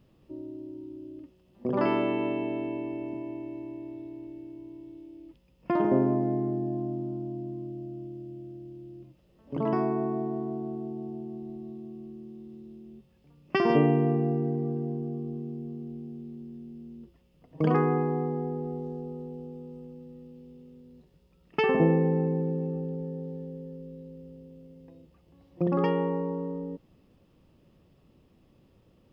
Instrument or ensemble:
electric guitar